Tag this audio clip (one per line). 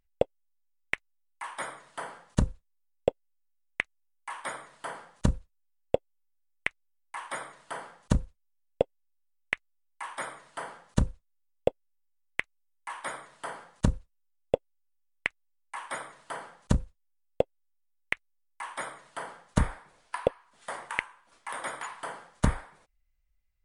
paddle
puddle
spit
BPM
Ping
hip
pedal
game
beetle
waddle
MC
Pong
loop
rap
poodle
beat